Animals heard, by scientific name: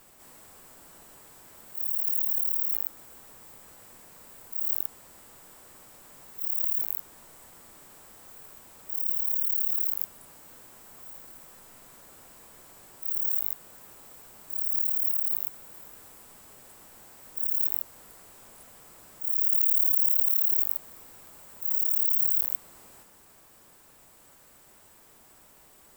Platycleis iberica